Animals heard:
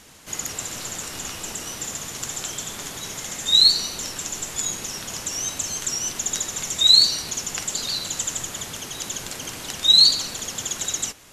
Hawaii Akepa, Iiwi, Warbling White-eye